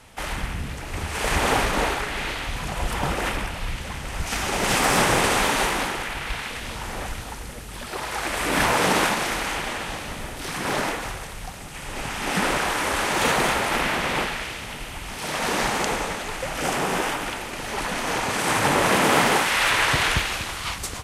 Waves recorded at Alkai beach, Seattle WA
environmental-sounds-research, atmosphere, seattle, water, space, sea